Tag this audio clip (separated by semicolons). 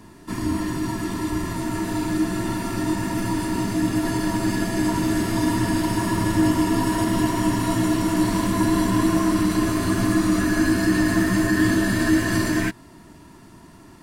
refilling; flushing; toilet-refilling; water; flush; drone; out-of-this-world; toilet; alien; bathroom; sci-fi